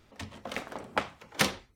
Door-Wooden-Heavy-Open-02
Here we have the sound of a heavy front door being opened.